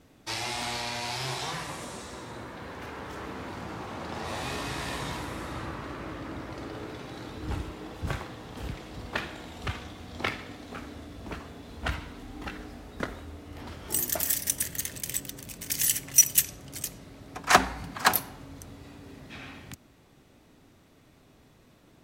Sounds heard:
door open close, footsteps, keychain